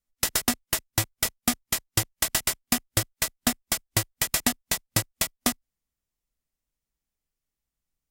MusiTech MK-3001 rhythm rhumba
The electronic rhumba rhythm from a MusiTech MK-3001 keyboard. Recorded through a Roland M-120 line-mixer.
MusiTech, electronic, beat, loop, rhythm, MK-3001, keyboard